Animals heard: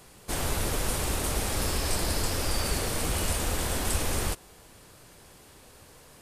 Orange-crowned Warbler